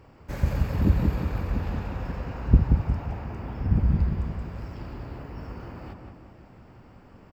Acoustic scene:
street